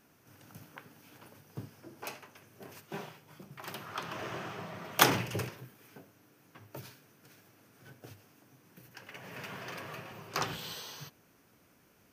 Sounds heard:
wardrobe drawer open close